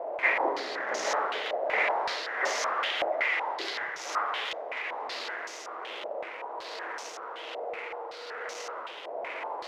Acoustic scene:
elevator